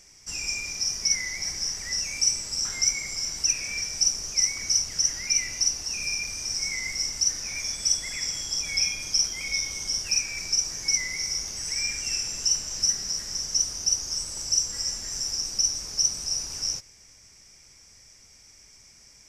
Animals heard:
Amazonian Grosbeak, Buff-breasted Wren, Hauxwell's Thrush